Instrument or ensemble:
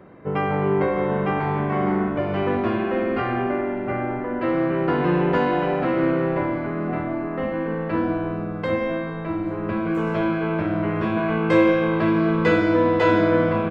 solo piano